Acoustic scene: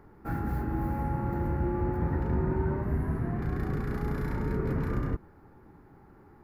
subway